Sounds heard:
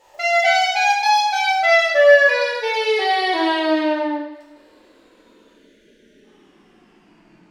wind instrument and woodwind instrument, musical instrument, music